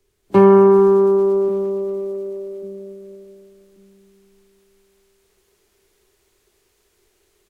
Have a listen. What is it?
G open string
open G string on a nylon strung guitar.